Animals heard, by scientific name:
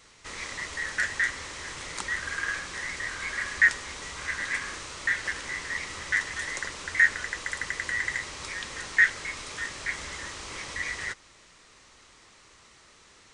Boana bischoffi